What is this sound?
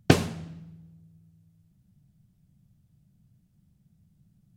My own drum recording samples. Recorded in a professional studio environment
Crash, Drum-kit